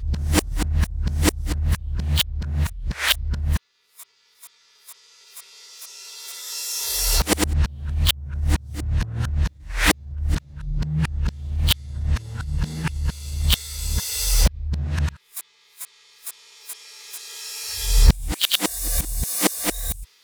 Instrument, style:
drum kit, pop